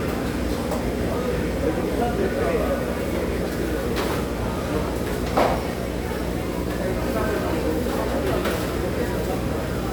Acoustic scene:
restaurant